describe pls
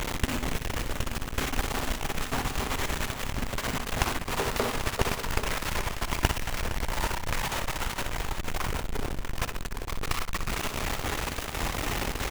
Mashing Controller buttons
Mashing video game controller with a shotgun mic.